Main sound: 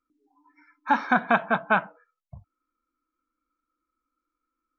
laughter